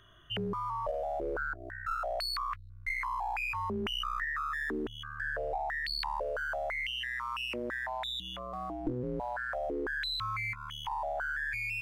S&H; wave lfo doing some funky shit